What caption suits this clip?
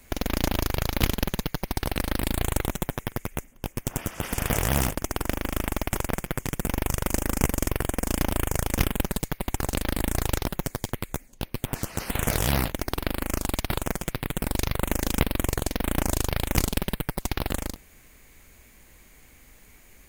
Spoke Spinna 04
Da spoke, da spins, da storted. Field recording of a bike tire spinning, ran through several different custom distortions.
click, distorted, bicycle, spoke, weird, static, noise